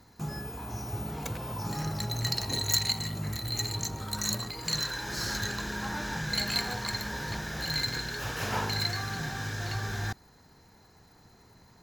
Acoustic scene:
cafe